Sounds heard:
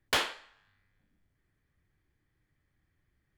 clapping, hands